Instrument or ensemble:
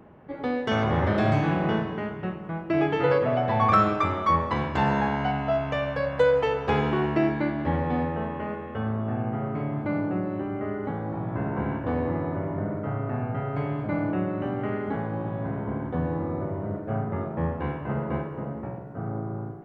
solo piano